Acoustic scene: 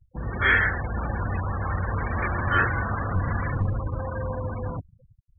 bus